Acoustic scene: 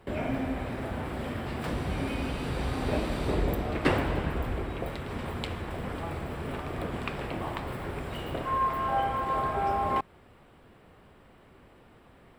subway station